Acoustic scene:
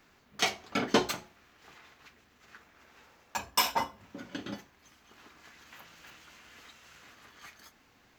kitchen